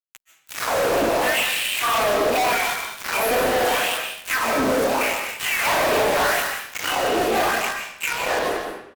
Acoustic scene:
subway station